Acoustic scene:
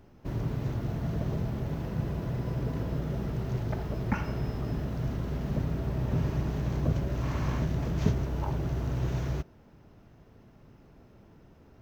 car